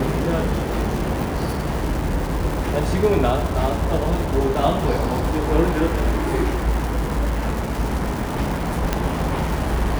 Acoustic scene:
subway station